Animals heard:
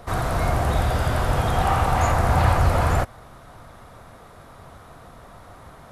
Red-winged Blackbird